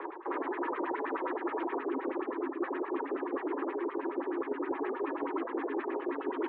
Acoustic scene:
car